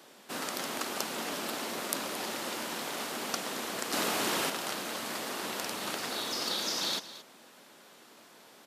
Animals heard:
Ovenbird